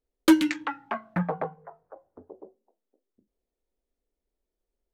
Pringle 7 - Knick Knack
hitting a Pringles Can + FX
loop, metallic, percussion, percussion-loop, rhythm